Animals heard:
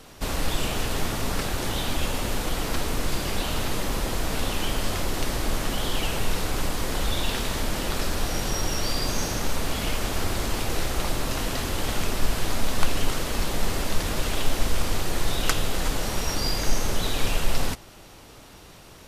Black-throated Green Warbler, Red-eyed Vireo